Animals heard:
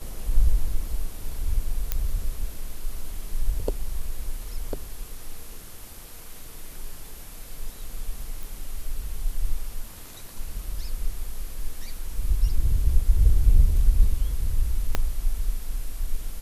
Hawaii Amakihi